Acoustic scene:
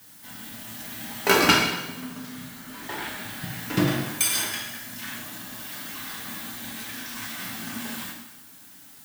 kitchen